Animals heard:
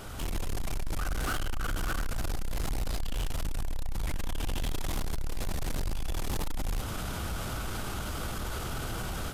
American Crow, Red-eyed Vireo